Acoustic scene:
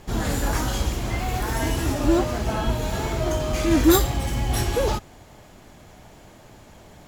restaurant